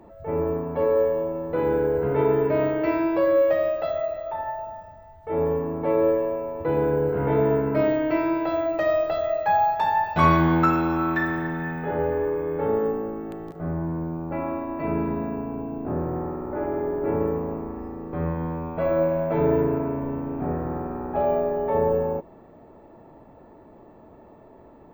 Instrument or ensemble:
solo piano